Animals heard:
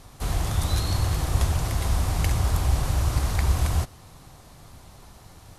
Eastern Wood-Pewee